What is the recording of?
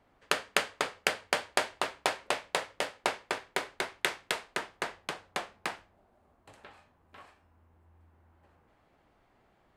metalworking.hammer 2
hammer noise rumble metal metalworking knock rap clatter thumb tap repair construction builder elector
tap, rap, clatter, hammer, thumb, elector, repair, knock, construction, noise, builder, metal, rumble, metalworking